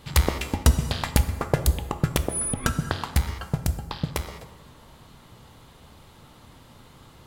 First time here, making sounds and such. Decided to make a "techno-ey" type sound with a spoken word
All this was for academic purposes
Electro, Techno